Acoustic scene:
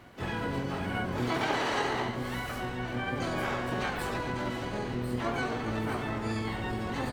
cafe